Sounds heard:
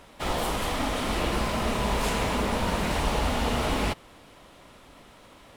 subway and metro and underground, rail transport, vehicle